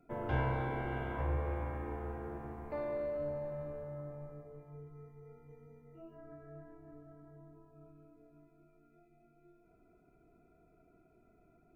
Cinematic melody with electronic sounds.